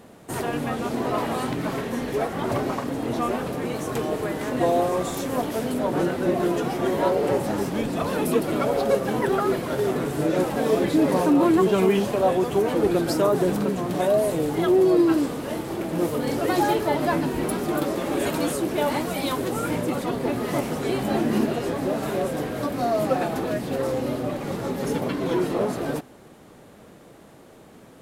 The ambiance of the famous Strasbourg christmas market, known as one of the oldest in the world (first edition took place in 1570) and the city's biggest touristic event, gathering thousands of people downtown for one month at the end of every year. I took my zoom h2n in different places, capturing a slightly different mood each time. expect lots of crowd sounds, background music, street atmosphere and... a lot of different languages (french, german, spanish, english.... All recordings made in MS stereo mode (120° setting).